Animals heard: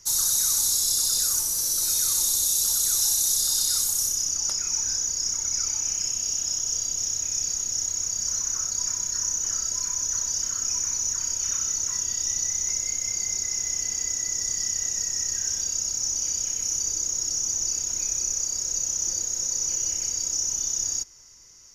Black-faced Antthrush, Black-tailed Trogon, Buff-breasted Wren, Buff-throated Woodcreeper, Hauxwell's Thrush, Striped Woodcreeper, Thrush-like Wren, Yellow-margined Flycatcher, unidentified bird